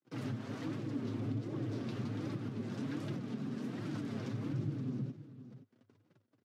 rain session thunder 1min 2007
Clip with sounds of a medium rain and a long, rich sounding thunder roll. Recorded at East Siberia with Oktava 102 microphone and Behringer UB1202 mixer.
field-recording, nature, rain, storm, thunder